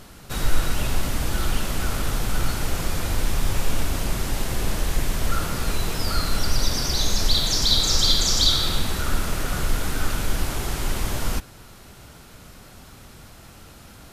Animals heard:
American Crow, Black-throated Blue Warbler, Ovenbird